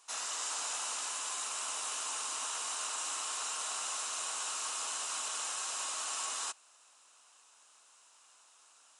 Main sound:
vacuum cleaner